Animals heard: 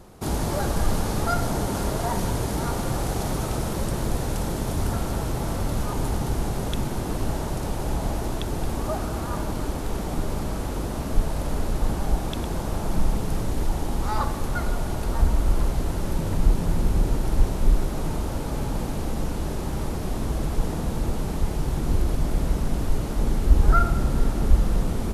Canada Goose